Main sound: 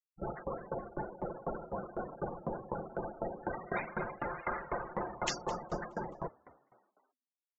valve